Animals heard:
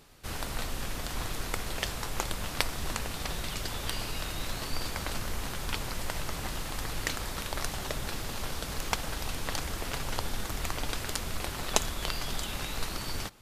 Eastern Wood pewee, Veery